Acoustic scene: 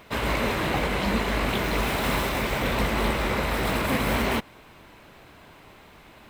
park